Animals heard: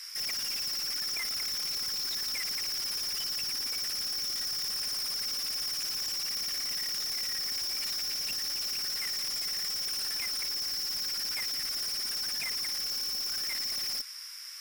D'Arnaud's Barbet